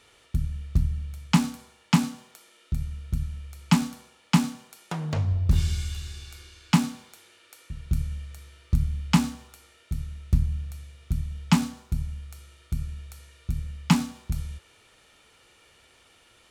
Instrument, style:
drum kit, rock